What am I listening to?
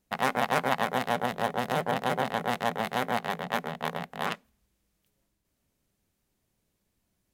mySound MB Sidney
belgium, cityrings, mobi, sidney